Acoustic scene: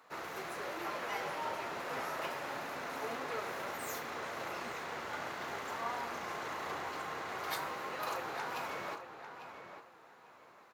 subway